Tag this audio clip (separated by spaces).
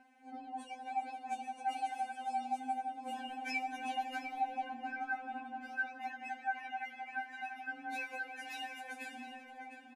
field-recording funk-guitar-jam sound-design